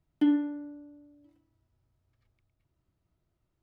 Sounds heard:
plucked string instrument, musical instrument, music